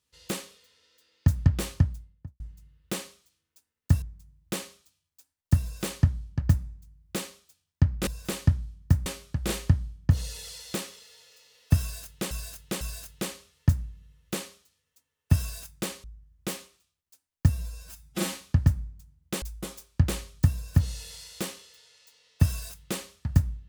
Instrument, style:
drum kit, hiphop